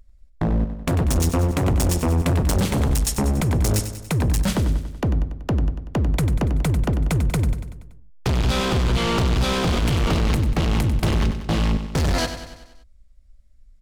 "4 JaTuRuS"
indie rock band in cartoons 3D animation #Blender3D
modeling and video editor from Blender.
music sound from LMMS.
Blender, indies, LMMS